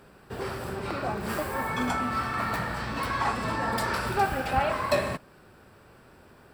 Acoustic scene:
cafe